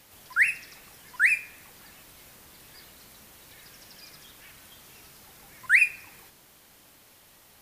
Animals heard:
Slate-colored Boubou